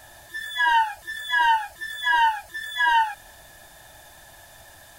Looped elements from raw recording of doodling on a violin with a noisy laptop and cool edit 96. Another variation on the psycho theme sounds like passing race cars or an alien car alarm or the last 3 seconds of an intergalactic love scene.